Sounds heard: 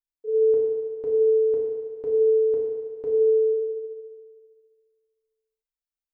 telephone, alarm